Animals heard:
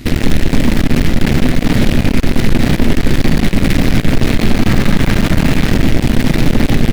Black-throated Green Warbler, Blue Jay